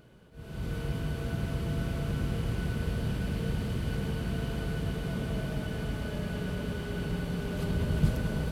Commercial plane landing ambience